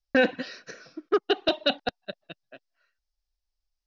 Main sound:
laughter